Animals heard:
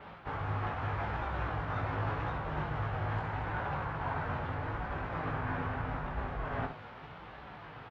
American Crow